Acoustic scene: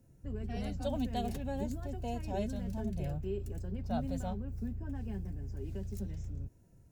car